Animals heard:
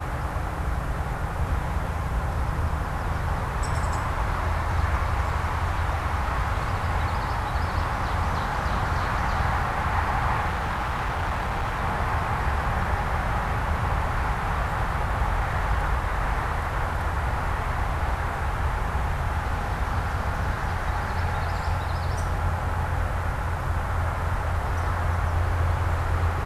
Common Yellowthroat, Downy Woodpecker, Ovenbird